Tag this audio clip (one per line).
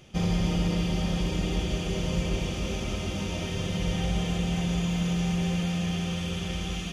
ambient
artificial
divine
dreamy
drone
evolving
multisample
pad
smooth
soundscape